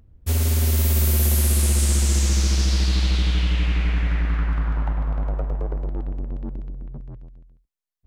Bassic Noise Sweep
effect, fx, riser, rising, sound-effect, sweep, sweeper, sweeping